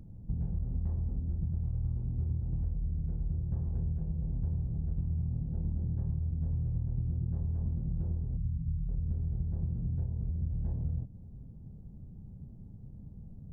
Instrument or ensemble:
bass drum